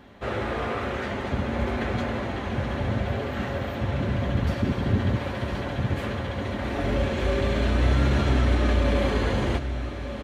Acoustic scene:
street